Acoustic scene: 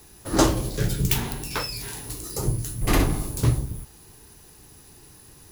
elevator